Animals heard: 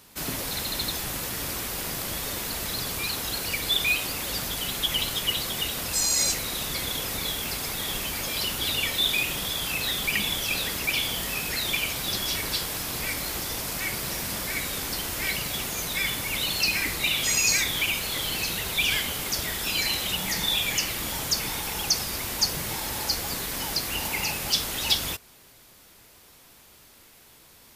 Common Bulbul, Gray-backed Camaroptera, Mariqua Sunbird, Northern Puffback, Pale White-eye, Red-faced Crombec, White-bellied Go-away-bird, White-browed Robin-Chat